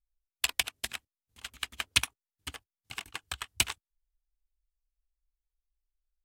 Keyboard Typing 001
Typing of a PC keyboard